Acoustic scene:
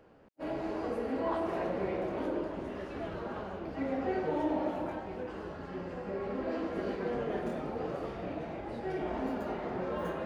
crowded indoor